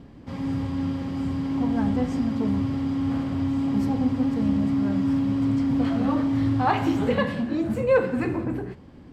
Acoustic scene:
cafe